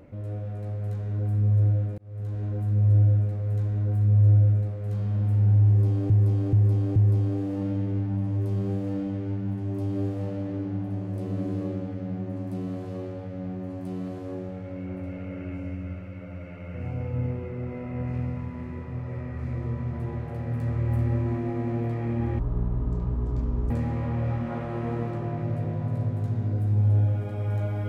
Sad Alone Orchestra Strings Vocal Choir Drama Noise music Mood Surround
Alone, Choir, Contemporary, Drama, Modern, Mood, music, Noise, Orchestra, Sad, Slow, Sound, Strange, String, Strings, Surround, Thriller, Vocal, Wait, Walk